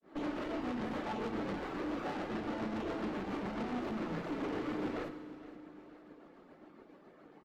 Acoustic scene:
crowded indoor